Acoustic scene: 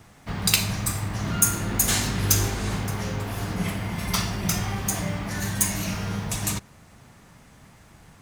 restaurant